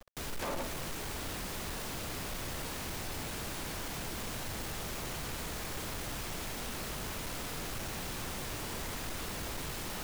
snd ImpactNormalWood05
metal impact of a wheelchair with wood, recorded with a TASCAM DR100
wood, impact, wheelchair